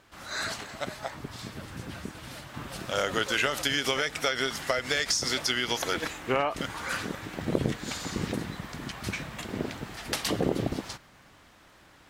Detención de inmigrante escondido en el remolque de un camión en las inmediaciones del paso de Calais (Francia)
Immigrant Detention hidden in the trailer of a truck near the Pas de Calais (France)